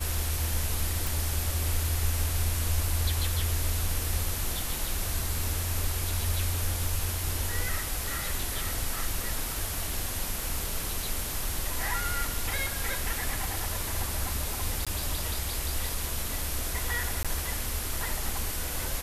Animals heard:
Erckel's Francolin, Hawaii Amakihi, House Finch